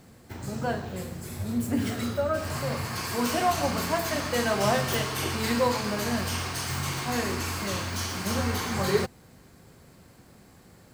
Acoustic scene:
cafe